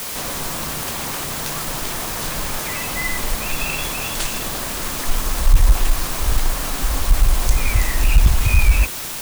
LIGHT RAIN AND BIRDS in scotland
recorded in dundee during a rainy day